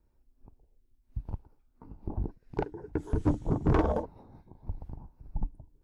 just shifting the mic around
object, shift